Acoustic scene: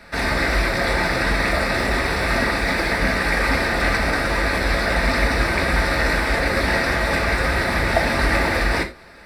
park